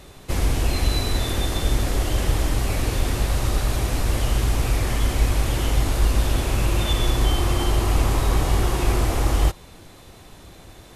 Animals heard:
Black-capped Chickadee